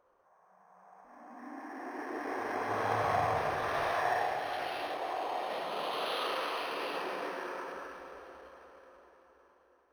Untintelligible ghostly voices.